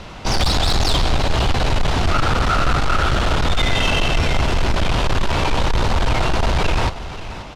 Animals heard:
American Crow, Chestnut-sided Warbler, Wood Thrush